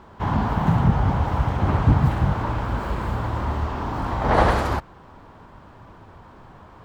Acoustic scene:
street